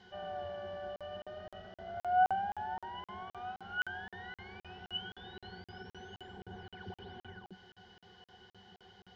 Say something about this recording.
ambienta-soundtrack arppe2600va-upinthespace
designed for the 'ambienta' soundtrack, bounced for the chapter 4... than we decided to play live this chapter with double bass, acoustic guitar and synthesizer... so this sound is kinda outtake but will tweak this and others patches from the Arppe2600va (great beast btw! The show will take place tonight! i'm a bit excited, hope to have some fun :)
abstract, analog, analogue, cartoon, cinematic, classic, contemporary, effect, electro, electronic, falling, filters, fx, happy, jingle, oldschool, pitch-bend, rise-up, rising, scoring, ship, sound-effect, soundesign, soundtrack, space, spaceship, sweep, synth, synthesizer, takeoff